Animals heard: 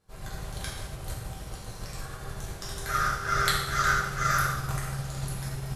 American Crow, Red-bellied Woodpecker, Wood Duck